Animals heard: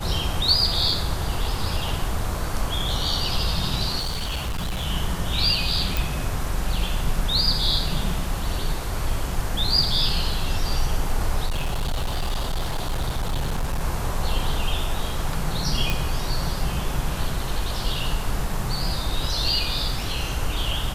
Eastern Phoebe, Eastern Wood pewee, Red-eyed Vireo, Scarlet Tanager, Unknown Mammal